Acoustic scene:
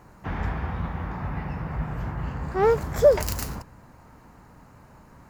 street